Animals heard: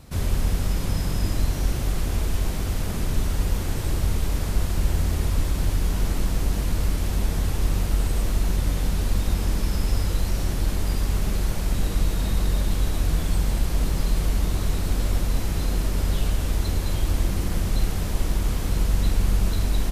Black-throated Green Warbler, Blue-headed Vireo, Red Crossbill, Winter Wren